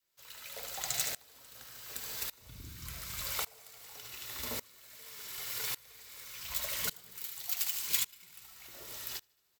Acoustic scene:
kitchen